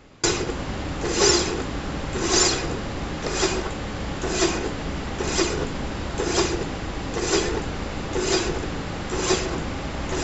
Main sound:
slide rail